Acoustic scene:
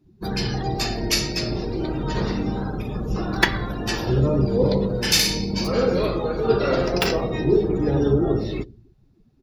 restaurant